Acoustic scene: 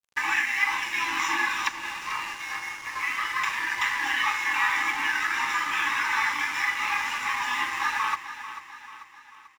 crowded indoor